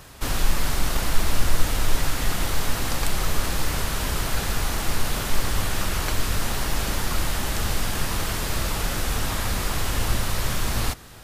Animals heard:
Ovenbird